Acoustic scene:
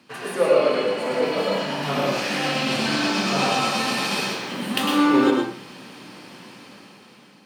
crowded indoor